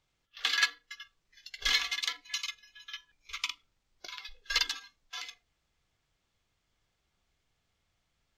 Medieval Sword Equipment
A metalic weapon sound resembling a sword that is being carried around. Created from recording a head scratcher and pitch shifting it down.
Equipment, Medieval, Metal, Metallic, Sword, Weapon